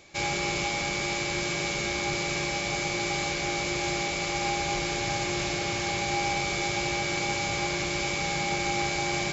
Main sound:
pump